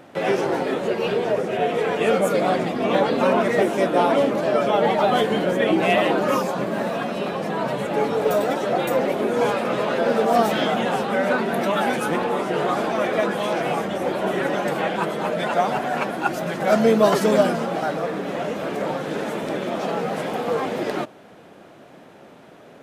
Outside bar packed with hundreds of people
Outside bar in Cannes packed with hundreds of people, advertising festival